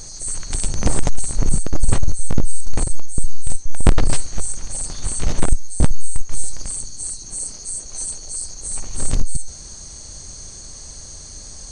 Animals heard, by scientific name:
Adenomera marmorata